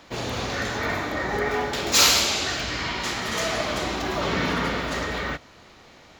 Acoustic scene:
crowded indoor